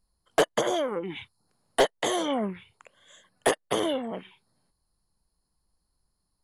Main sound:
throat clearing